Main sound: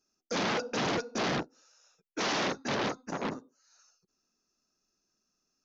cough